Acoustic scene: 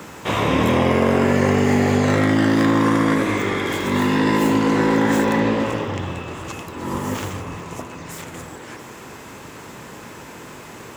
residential area